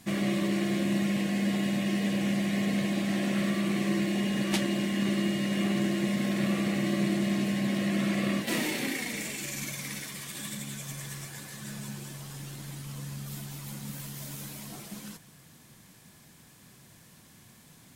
Fan Sound
A fan in a bathroom dont know what you could use this for
fan, just